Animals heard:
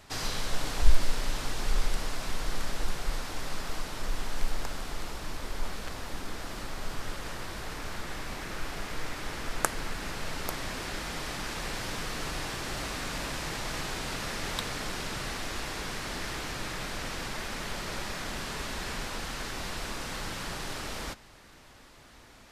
Ovenbird